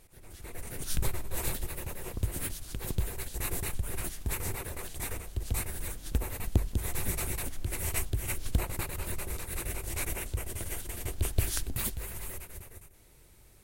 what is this
PENCIL ON PAPER - 1
Sound of pencil on paper. Sound recorded with a ZOOM H4N Pro.
Son d’un crayon de papier sur du papier. Son enregistré avec un ZOOM H4N Pro.
desk, draw, drawing, marker, office, paper, pen, pencil, pencil-on-paper, write, writing